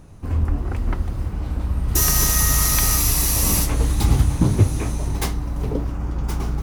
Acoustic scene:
bus